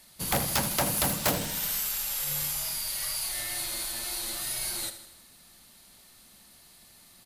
Bootje bikken 2
Two friends are removing the rust from an iron boat with a hammer and a kind of sanding machine. I'm standing next to them with my Edirol R-09 recording the noise they make.